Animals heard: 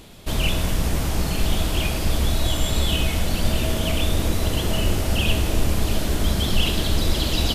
Eastern Wood pewee, Ovenbird, Red-eyed Vireo, Veery